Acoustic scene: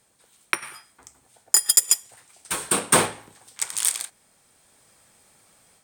kitchen